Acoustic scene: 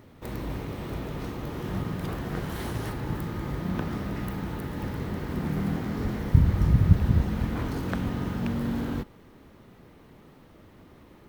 residential area